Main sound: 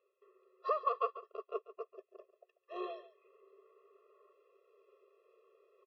laughter